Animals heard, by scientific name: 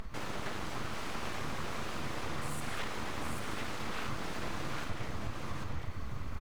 Acrometopa macropoda